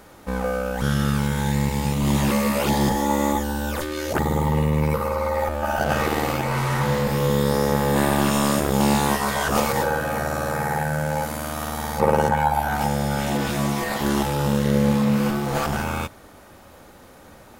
technogenic noise/hum (2/3) [synthesis]
a small, complex, dynamic drone created by automating the parameters of a free synthesizer for trance music (alpha plas t-forse)
is one of three samples